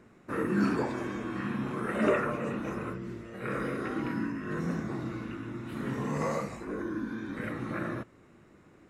Zombie Group 7D
Multiple people pretending to be zombies, uneffected.
group, roar, undead